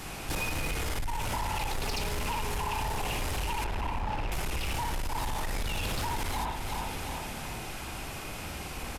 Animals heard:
Ring-necked Dove